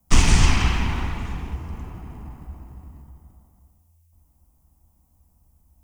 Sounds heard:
boom, explosion